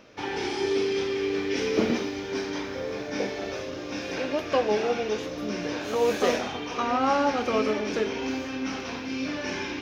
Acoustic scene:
restaurant